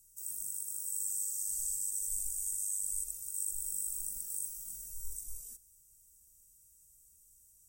An air ionizer working.
Recorded by Sony Xperia C5305.